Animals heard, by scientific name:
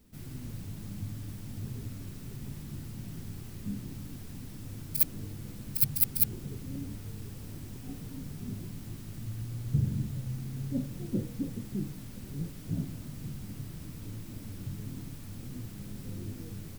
Tessellana tessellata